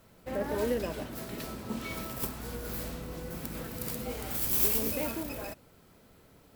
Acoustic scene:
crowded indoor